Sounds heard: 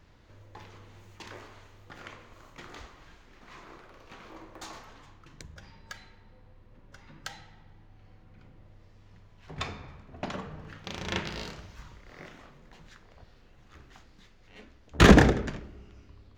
bell ringing, door open close, footsteps